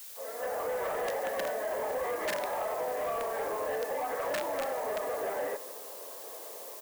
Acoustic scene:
crowded indoor